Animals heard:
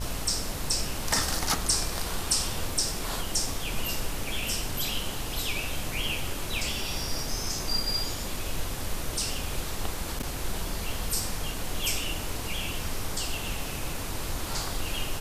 Black-throated Green Warbler, Eastern Chipmunk, Red-eyed Vireo, Scarlet Tanager